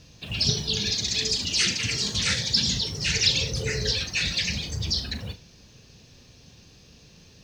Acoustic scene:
park